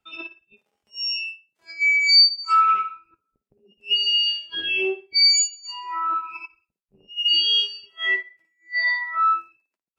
Samurai Jugular Raw
A samurai at your jugular! This is the original file that the other Samurai Jugular sound effects were created from.